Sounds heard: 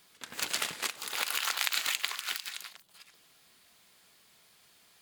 crumpling and crinkling